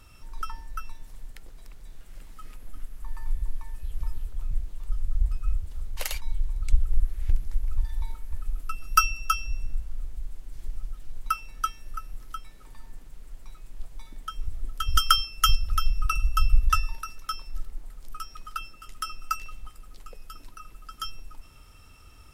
grece naxos walking 3
A man is walking in a small path near Tsikalario in the greek island of Naxos. He talks to the goat and stops to take some photos. Wind can be heard.
birds, breath, circadas, greece, immersive, naxos, tsikalario, walk, walking, wind